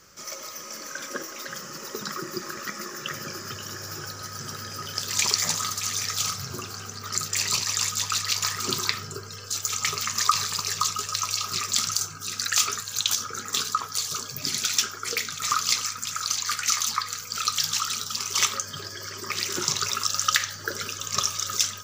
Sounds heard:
running water